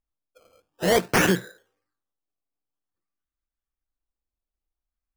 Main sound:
sneeze